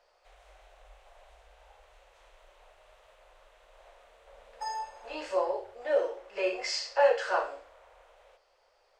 slow railway station lift descending (Muiderpoortstation Amsterdam).
EM172-> ULN-2
Muiderpoortstation, Amsterdam, dutch, descending, railway, lift, station